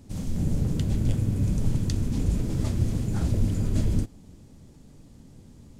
ship-interior-1
Laivan sisätila, alussa ovi, lopussa hissin merkkiääni, laivan huminaa, kaukaista puhetta - ship interior, hut door at beginning, elevator arriving tone at end. Ship humming, some far voices recorded with digital compact cassette and moved into CD, used audacity for editing. Place: ship interior 1999 summer